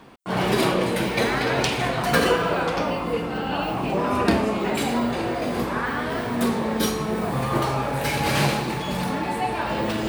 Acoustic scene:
crowded indoor